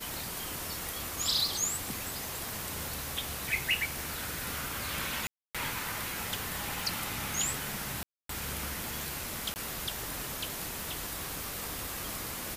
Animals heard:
Red-cheeked Cordonbleu